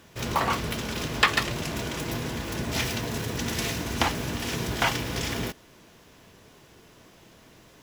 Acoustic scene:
kitchen